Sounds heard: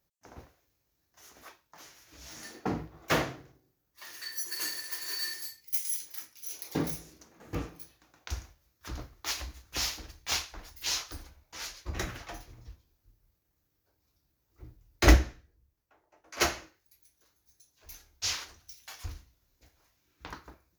door open close, footsteps, keychain, wardrobe drawer open close